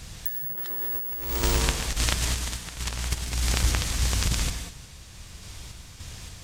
Sound effect of a TV turning on to a static channel.
This sound was created for the video 'LAS AMISTADES - Novela Mexicana' from CANES Produções.
You can use this sound in any way you want.
blip, noise, static, television, turn-on, tv